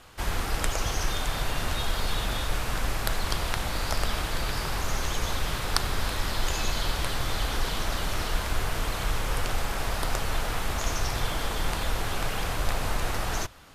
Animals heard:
Black-capped Chickadee, Common Yellowthroat, Ovenbird